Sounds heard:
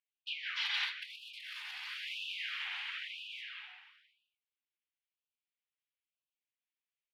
engine, car, motor vehicle (road), vehicle